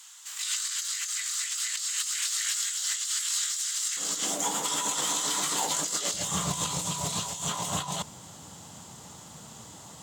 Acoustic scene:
restroom